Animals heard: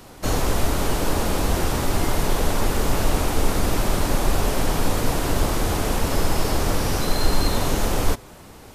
Black-throated Green Warbler